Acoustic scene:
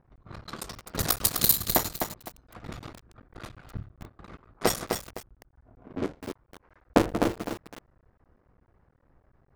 kitchen